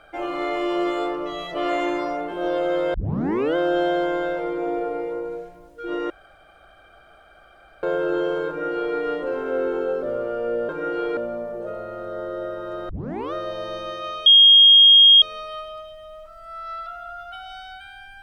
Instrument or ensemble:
wind octet